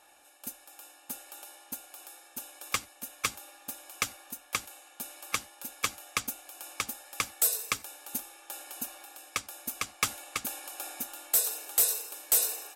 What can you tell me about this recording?
jazz beat using an SPD-20